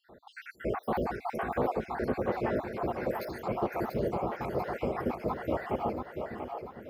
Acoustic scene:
crowded indoor